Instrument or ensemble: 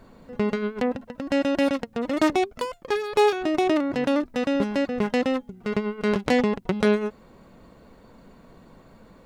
acoustic guitar